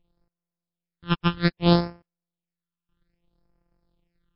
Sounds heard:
scratching (performance technique), musical instrument, music